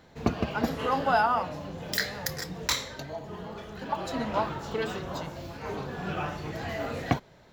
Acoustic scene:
crowded indoor